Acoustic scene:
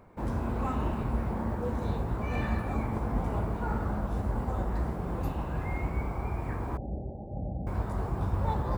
residential area